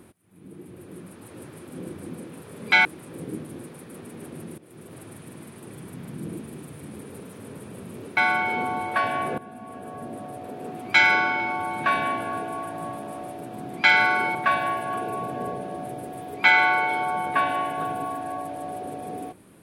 EXT Siguenza, Spain NIGHT: Cathedral church bells from the mountain
This is a recording of the Cathedral church bells in the historical town of Siguenza, Spain. This was recorded from the hilltop across from the town at 9:00pm in September 2019. The recording contains nature sounds, an airplane overhead, crickets, and the church bell sequence.
This is a clip from a longer recording that isolates the cathedral church bell sequence.
Recorded with Shure MV88 in Mid-side, converted to stereo.
travel, outside, background-sound, soundscape, bells, mountain, ambience, background, atmosphere, atmo, Spain, field-recording, night, atmospheric, ambient, church, Siguenza, ambiance, atmos, nature, cathedral, crickets